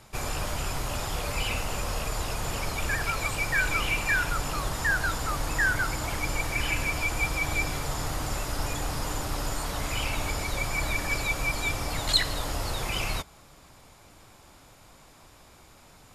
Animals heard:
Red-and-yellow Barbet, Sulphur-breasted Bushshrike